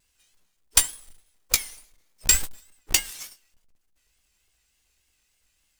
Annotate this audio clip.
Sword Fight
Several sounds of small blades hitting, with unfortunate cheap reverb applied. Recorded using a cheap condenser microphone through a Focusrite Saffire 24 DSP.
sword, slash, blade, fight, movie